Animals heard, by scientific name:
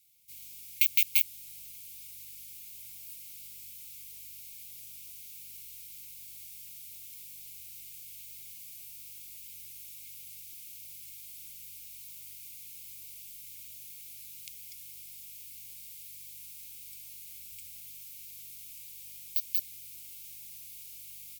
Poecilimon zimmeri